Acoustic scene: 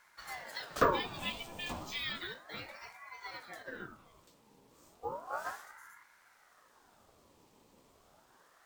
elevator